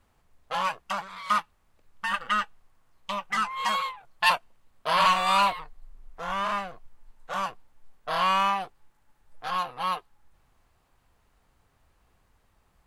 Goose, Korea, Sound
Goose, Korea